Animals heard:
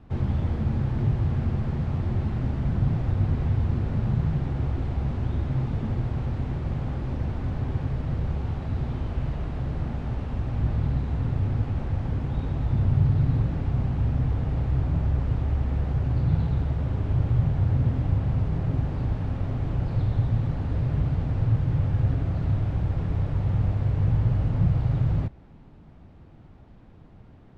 American Goldfinch